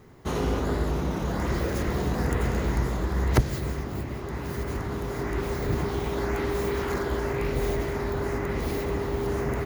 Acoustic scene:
street